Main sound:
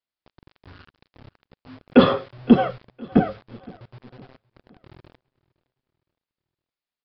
cough